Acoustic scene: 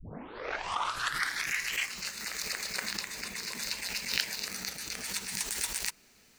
restroom